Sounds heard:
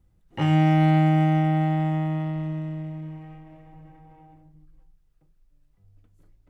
bowed string instrument, musical instrument, music